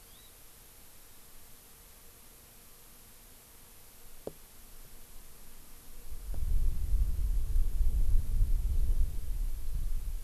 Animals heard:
Hawaii Amakihi